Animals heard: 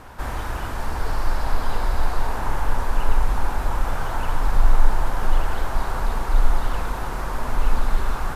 Ovenbird, Pine Warbler, Red-eyed Vireo